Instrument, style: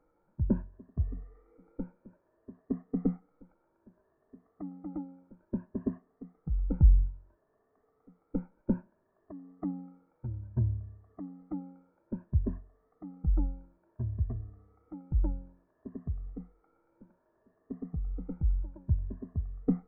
drum kit, jazz